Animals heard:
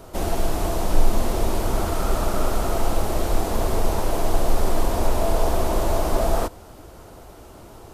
Hairy Woodpecker